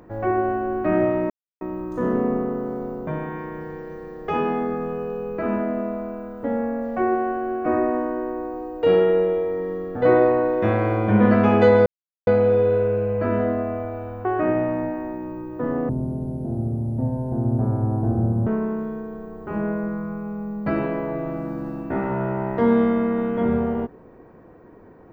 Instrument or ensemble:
solo piano